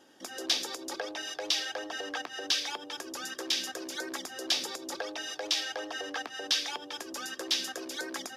Wah Wah Wah Wah
Short little upbeat electronic music loop
beat, electronic, happy, loop, music